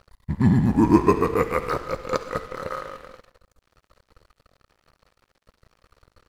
A sinister male laugh, recorded using a Blue Snowball microphone and the Linux version of Audacity.